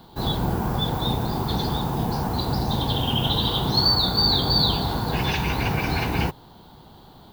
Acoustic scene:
park